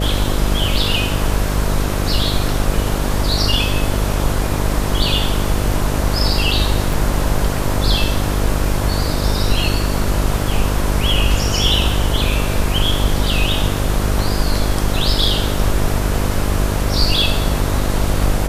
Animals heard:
Eastern Wood pewee, Red-eyed Vireo, Scarlet Tanager